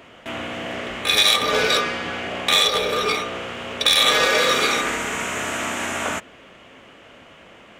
Our school is building a swimming and sports complex. Here are our recordings from the building site.
BuildingSite, Switzerland, TCR